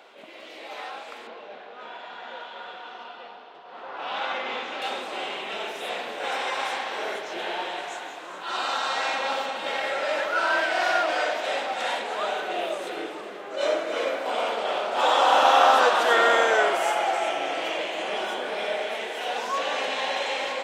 The crowd at Dodger stadium singing the traditional song "Take me Out to the Ball Game" with some hometown spirit.
crowd, sports, applause